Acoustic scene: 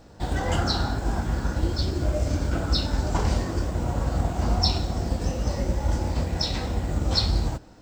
residential area